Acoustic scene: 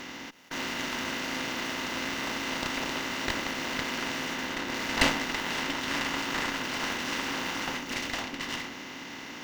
kitchen